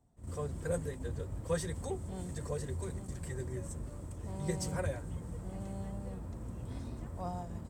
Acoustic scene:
car